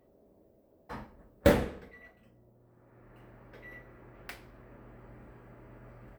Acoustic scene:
kitchen